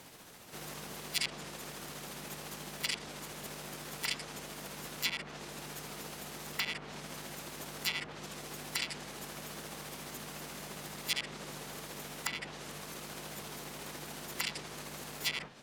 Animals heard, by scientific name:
Incertana incerta